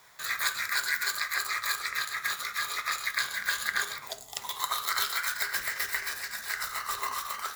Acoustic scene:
restroom